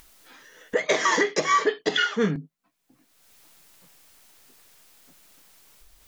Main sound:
cough